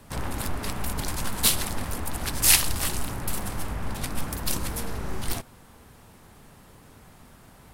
Walking through City Forest, Valdivia South of Chile
Walking through a small forest like park in Isla Teja, the city of Valdivia and south of Chile. Mostly steps in the autumn leaves, there are some cars passing heavily in the beginning (that might be present in the rest of the walk as well)
For the nature nerds:
I believe this small park in the middle of the city does not qualify as a Valdivian temperate rain forest ecosystem, it's name is "Parque Santa Inés" and it's next to Isla Teja's main avenue "Los Robles".